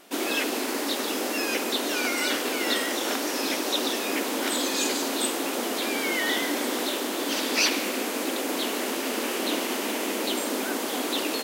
birds quiet morning
This is a mostly quiet atmosphere. Close-up Greenfinch, Garden Warbler and European Magpie calls with other birds in background. Recorded with a Zoom H2.